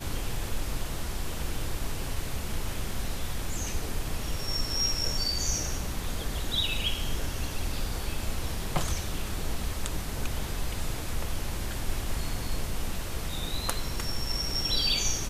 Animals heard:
Black-throated Green Warbler, Eastern Wood pewee, Red-eyed Vireo